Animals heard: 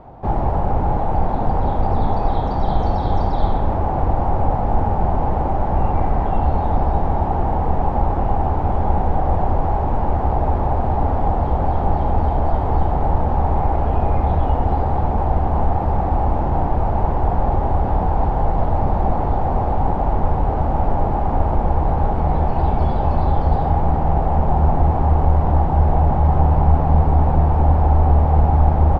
Ovenbird, Swainson's Thrush